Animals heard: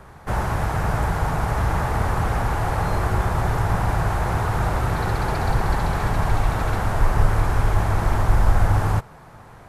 Black-capped Chickadee